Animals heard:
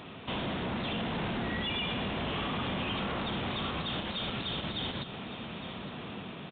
American Crow, Ovenbird, Red-eyed Vireo, Wood Thrush